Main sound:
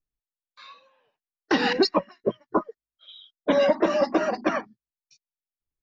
cough